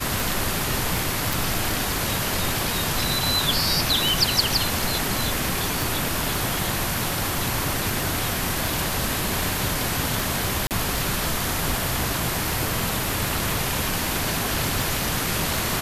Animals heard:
American Pipit, White-crowned Sparrow